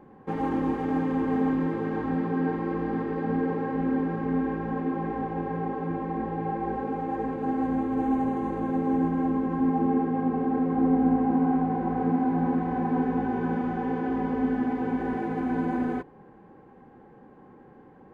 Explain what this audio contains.
Dark Planet
This work will add a dark atmosphere to your project.
ambience, ambient, atmosphere, background, dark, deep, drone, drop, experimental, location, menu, pad, soundscape, space, textures